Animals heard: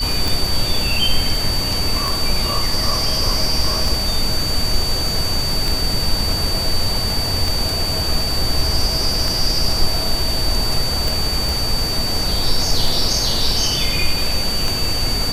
American Robin, Common Raven, Common Yellowthroat, Dark-eyed Junco, Wood Thrush